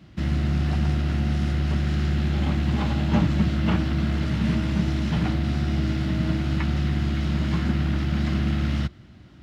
A stereo field-recording of a steel tracked 6 ton excavator digging stony ground. Rode NT-4 > Fel battery pre-amp > Zoom H2 line-in.
digger, tracks, machinery, xy, excavator, diesel, digging, excavating, field-recording